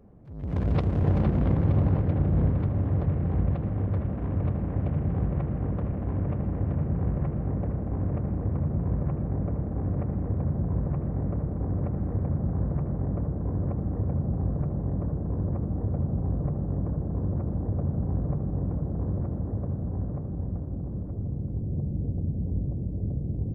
womb secret
noise warm storm
noise, warm